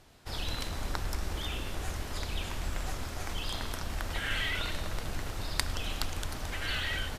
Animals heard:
Red-eyed Vireo, Unknown Mammal